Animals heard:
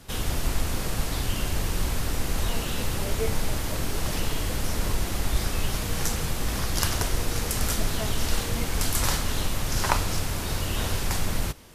Red-eyed Vireo